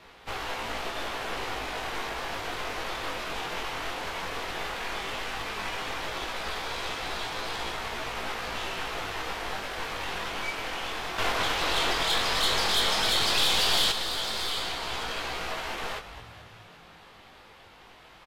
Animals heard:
Ovenbird, Pine Warbler, Red-eyed Vireo